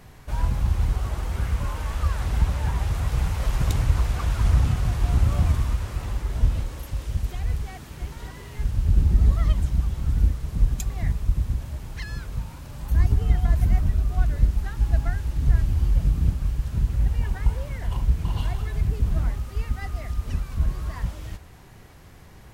Beach goers and surf
Recorded on Clearwater Beach Florida USA. While doing a story for broadcast I thought, the sounds around me might be helpful to someone somewhere. This was June 10, 2013, about 10:30am. Enjoy.
Clearwater, Florida